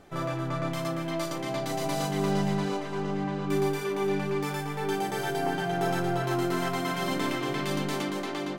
Just a short tune made in Ableton...
synth, sequence, tune, progression, melody, trance